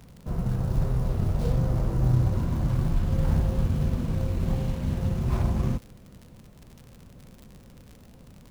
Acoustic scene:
elevator